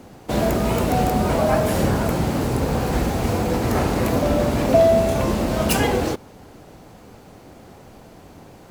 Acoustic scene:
restaurant